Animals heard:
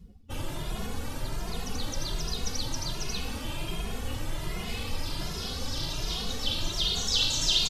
American Robin, Ovenbird, Red-eyed Vireo